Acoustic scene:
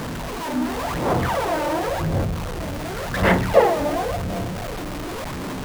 elevator